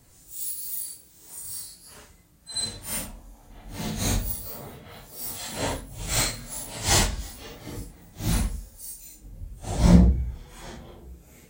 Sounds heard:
door open close, footsteps, keychain